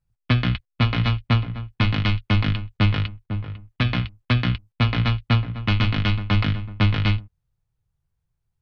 bass f e dd 120bpm delay-03
bass, club, compressed, dance, distorted, dub-step, effect, electro, electronic, fx, house, loop, rave, synth, techno, trance